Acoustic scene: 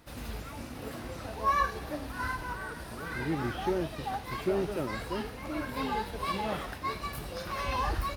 park